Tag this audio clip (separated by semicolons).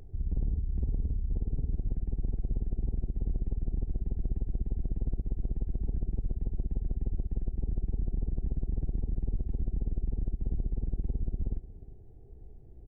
engine; plane